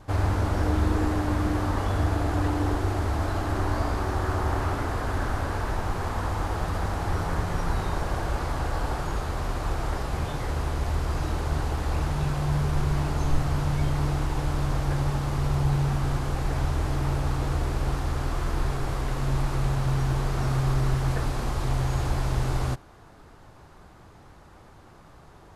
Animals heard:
Gray Catbird